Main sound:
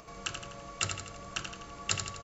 valve